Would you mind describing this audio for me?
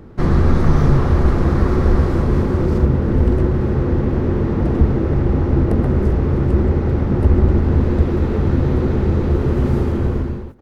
HIGHWAY CAR INT FRONT ST 01
Honda Civic 2001 at 100km/hr on transcanada highway going across bridge - thumps at beginning are seams of concrete segments of bridge - and onto island. Few passbys, windows shut recording of interior with SamsonH2 surround mode - two stereo pairs - front and back
car, highway, canda, interior